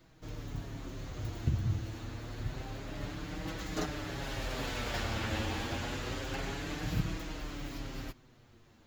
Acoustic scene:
street